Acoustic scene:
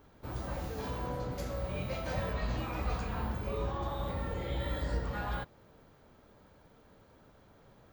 cafe